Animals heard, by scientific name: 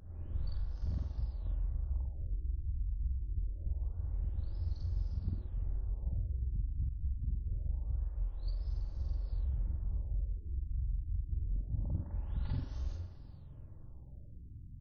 Gryllus pennsylvanicus